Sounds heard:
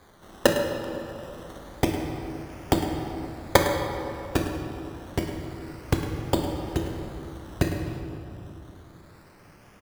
tap